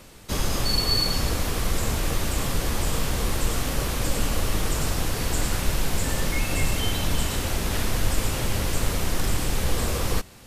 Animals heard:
Black-throated Green Warbler, Hermit Thrush